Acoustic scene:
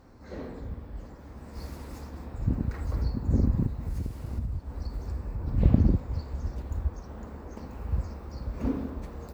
residential area